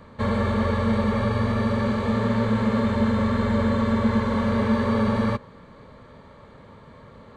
The final boss of 2020.
Brand new content after years of not bringing brand new content! This one is entirely done on software.
Plugins used for creation:
NI Kontakt 5 with Stigma by Sampletraxx, Pain Piano by Silence+Other Sounds, Chillerscapes free library by Resomonics, NI Massive, etc.
Effects: iZotope mastering plugins, Berzerk Distortion, Defacer, Guitar Rig 5, Raum, Eventide Black Hole, XCTR, stock FL Studio Reverbs and EQ's, etc.